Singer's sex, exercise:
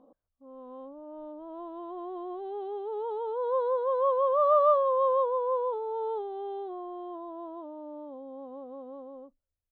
female, scales